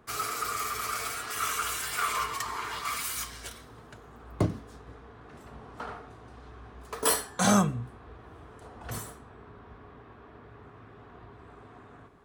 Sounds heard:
cutlery dishes, wardrobe drawer open close